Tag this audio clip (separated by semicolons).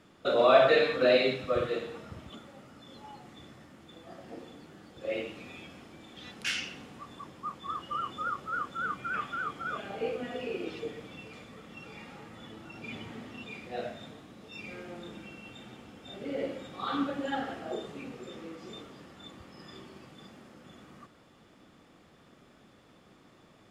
humming; coimbatore; terrace; birds; ambience; traffic